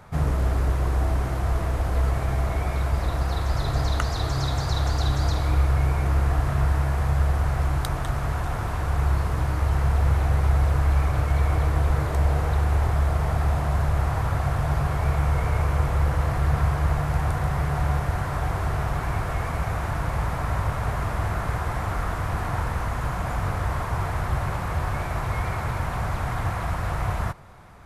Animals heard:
Ovenbird, Tufted Titmouse